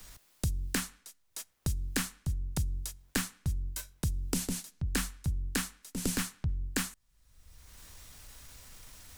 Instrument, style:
drum kit, rock